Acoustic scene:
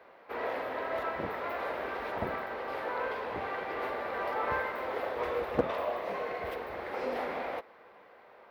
subway station